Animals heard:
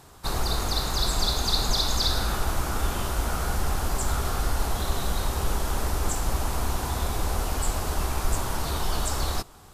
American Crow, Ovenbird, Red-eyed Vireo